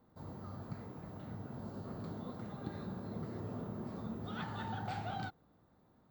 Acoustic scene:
park